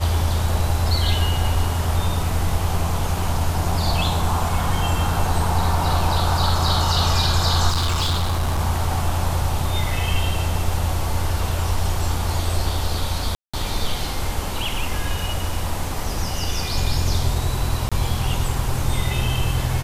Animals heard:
Blackburnian Warbler, Chestnut-sided Warbler, Eastern Wood pewee, Ovenbird, Red-eyed Vireo, Wood Thrush